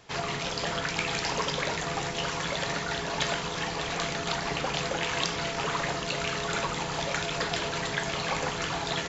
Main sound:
pump